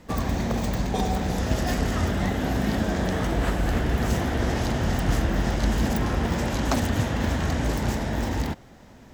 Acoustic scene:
street